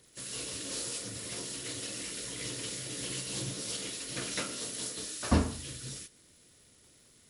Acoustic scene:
kitchen